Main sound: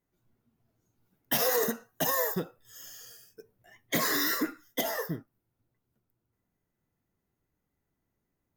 cough